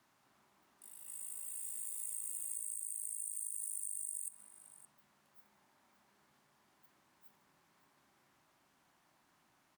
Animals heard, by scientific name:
Tettigonia caudata